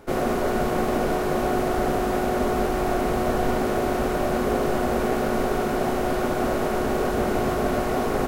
computer fan
Sound of working desktop computer.
dr-100, tascam, indoor, computer, background-sound, fan